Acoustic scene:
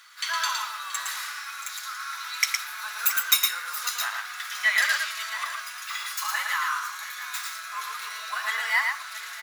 restaurant